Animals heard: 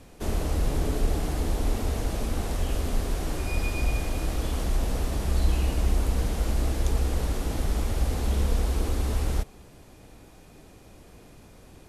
Blue Jay